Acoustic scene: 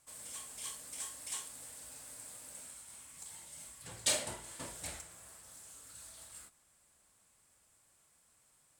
kitchen